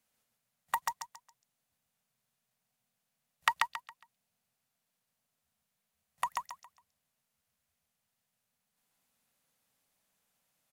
Drops of water falling at a relatively slow rate into a 2-cup glass measuring container with some water accumulated in it. Some background noise remains but has been reduced to a low level -- just add your own filtering and ambience or reverb. Seamless loop.